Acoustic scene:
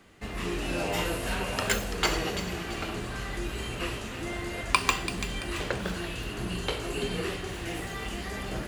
restaurant